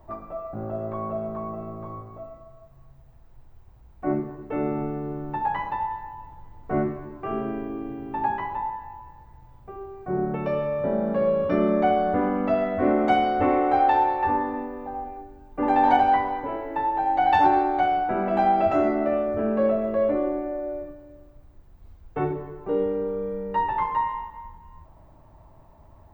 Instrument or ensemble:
solo piano